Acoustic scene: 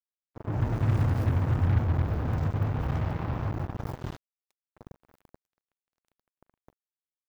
car